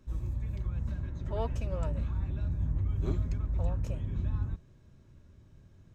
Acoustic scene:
car